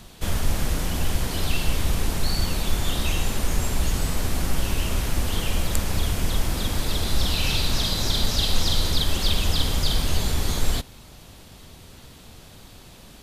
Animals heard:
Blackburnian Warbler, Eastern Wood pewee, Ovenbird, Red-eyed Vireo